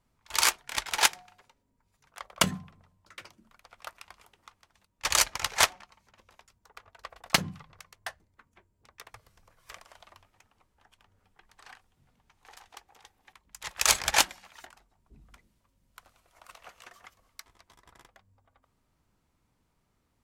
Nerf Surgefire Reload, Shot & Rattle
Nerf Surgefire being shot and reloaded. This gun squeaks so much...
Gun, Toy